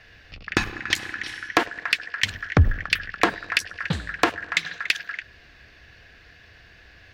abstract-electrofunkbreakbeats 090bpm-remixdafunk
this pack contain some electrofunk breakbeats sequenced with various drum machines, further processing in editor, tempo (labeled with the file-name) range from 70 to 178 bpm, (acidized wave files)
abstract, beat, chill, club, dj, dontempo, downbeat, drum-machine, heavy, reverb, rhytyhm